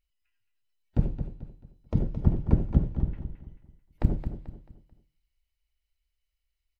muted wall hit
Sounds of hitting the wall trhough the pillow. Recorded on Blue Yeti.
hit, muted, wall